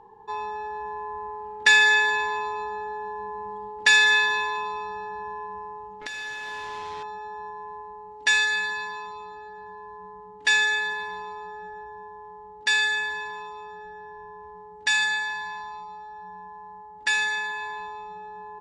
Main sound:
bell